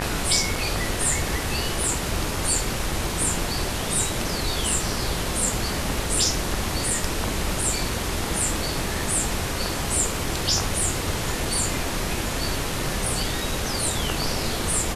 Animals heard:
Rufous-collared Sparrow, Yellow-backed Oriole